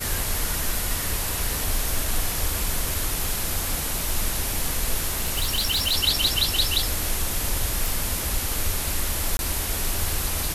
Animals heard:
Hawaii Amakihi